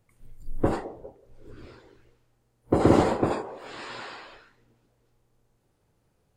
Some fireworks sounding through my window. I recorded this from my desk, since there wasn't time to walk outside and record it.
atmosphere, field-recording